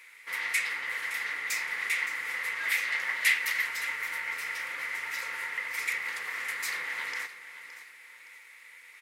sonicsnaps LBFR Bhaar,Estella
Here are the recordings after a hunting sounds made in all the school. It's a dryer
Binquenais, sonicsnaps